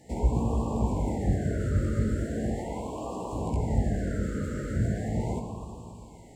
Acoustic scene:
street